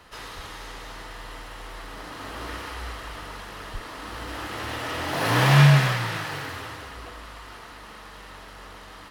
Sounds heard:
engine starting, engine